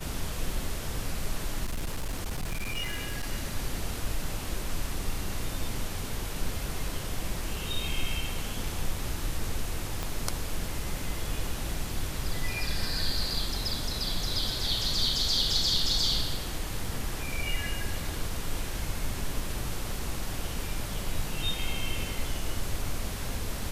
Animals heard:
Ovenbird, Pine Warbler, Wood Thrush